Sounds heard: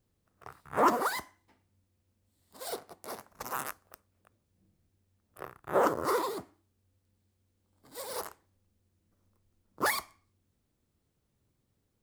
zipper (clothing), domestic sounds and home sounds